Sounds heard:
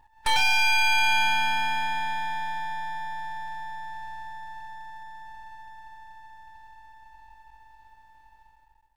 bell, doorbell, door, domestic sounds and home sounds, alarm